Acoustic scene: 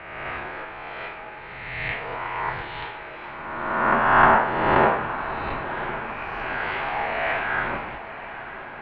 restroom